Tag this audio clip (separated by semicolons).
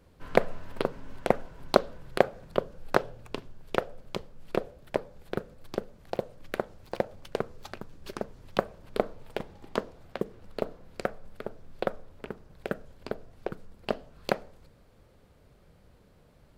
pavement; footsteps